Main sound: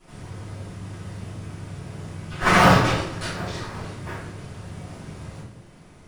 insect buzz